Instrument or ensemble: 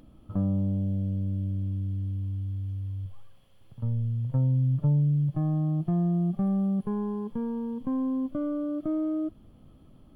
electric guitar